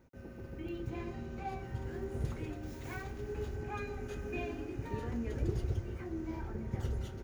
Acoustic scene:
subway